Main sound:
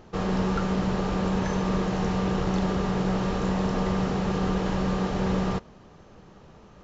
pump